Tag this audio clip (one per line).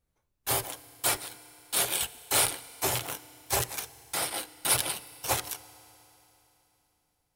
freezer
household
ice
kitchen
knife
scrape
stab